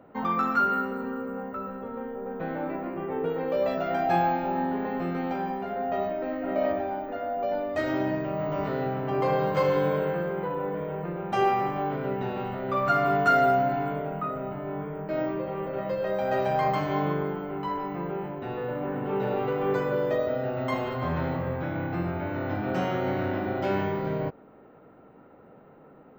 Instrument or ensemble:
solo piano